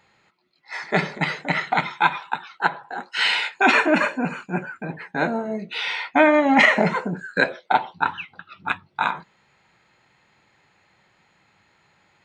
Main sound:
laughter